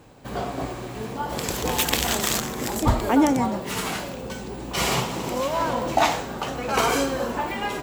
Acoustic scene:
cafe